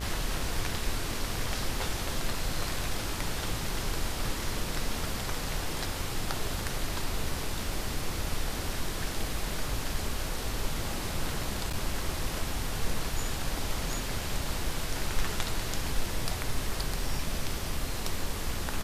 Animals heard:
Black-throated Green Warbler